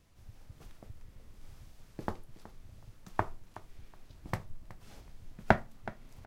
footsteps inside a house